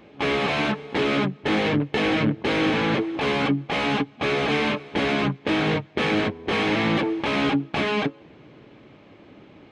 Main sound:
guitar